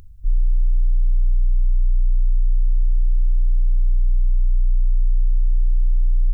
30hz sine wave
over 2 minutes of pure 30hz sine pattern for you LFE addicts out there
30, hz, sine, wave, LFE, 30hz